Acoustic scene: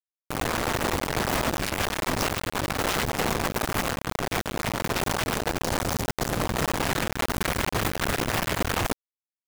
car